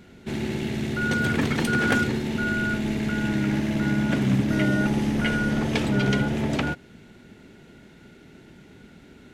Pelleteuse(st)
A digging machine working recorded on DAT (Tascam DAP-1) with a Rode NT4 by G de Courtivron.